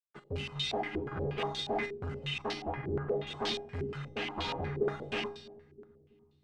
drum-loop reconstruct with vst slicex (fl studio) and cut sample final with soundforge 7